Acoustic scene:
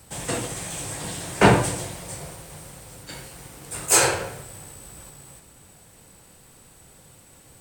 elevator